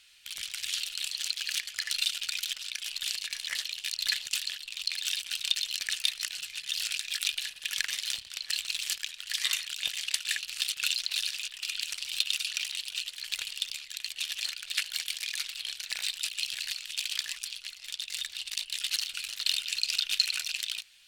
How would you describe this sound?
hard Loop sample for a wood and seeds rattle for virtual instruments